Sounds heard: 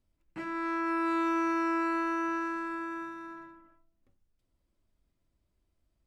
bowed string instrument, musical instrument, music